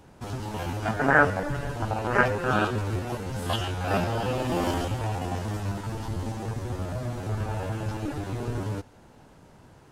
Cat fight slomo
I loved the first cat fight scene so much that I felt I wanted to slow it down so one can hear what happens. This is time stretched with FL Studio 7.